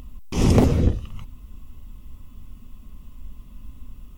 A fast rolling chair rolling on a wooden floor.
{"fr":"Chaise de bureau rapide","desc":"Une chaise à roulettes roulant rapidement sur du parquet.","tags":"chaise bureau roulettes rouler roues"}